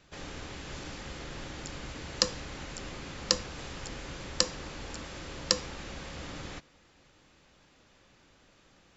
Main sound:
valve